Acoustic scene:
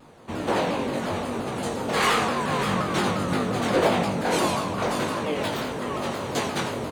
cafe